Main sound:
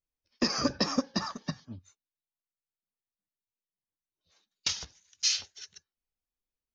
cough